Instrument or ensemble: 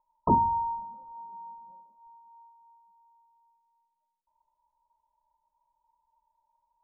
harpsichord